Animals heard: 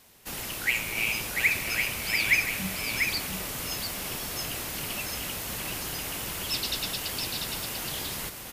Slate-colored Boubou, Speckled Mousebird